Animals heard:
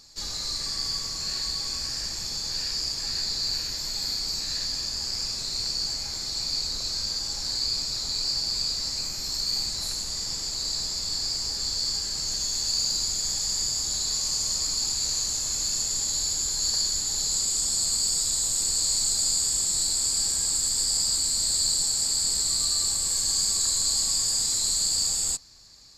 Amazonian Pygmy-Owl, Little Tinamou, unidentified bird